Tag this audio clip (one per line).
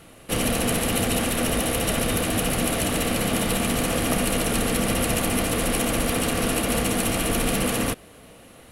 computer
cooler
factory
industrial
machine
machinery
mechanical
noise